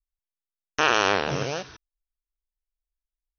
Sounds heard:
fart